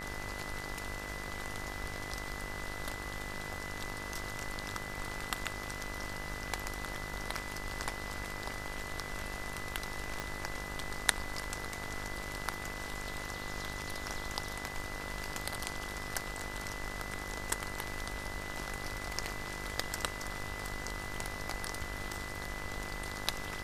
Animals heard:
Ovenbird